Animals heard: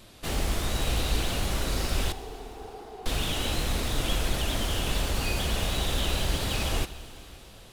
Eastern Wood-Pewee, unidentified bird